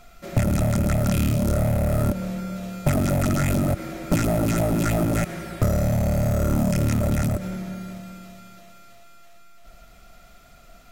Dark step synth fgh 01
Darkstep, distorted, dnb, dubstep, growl, hard, jungle, synth